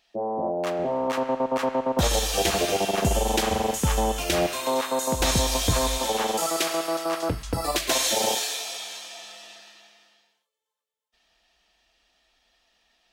Someone in my classroom is making some parodic tv game based on the french "questions pour un champion". He asked me to make the jingle and here's the result.